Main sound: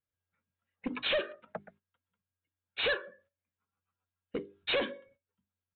sneeze